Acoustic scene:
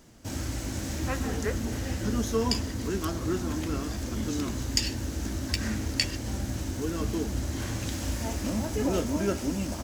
crowded indoor